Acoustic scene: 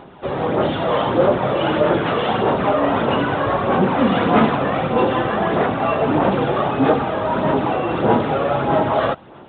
crowded indoor